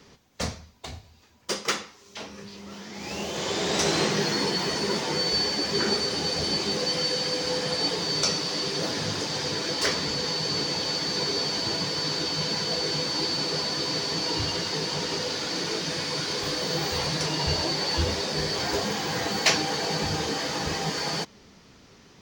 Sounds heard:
phone ringing, vacuum cleaner